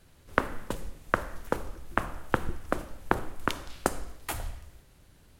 Running Loud
Someone is running on the floor.
step, feet, staircase, footsteps, steps, walk, stair, loud, foot, footstep, walking, stairs, stepping, run, running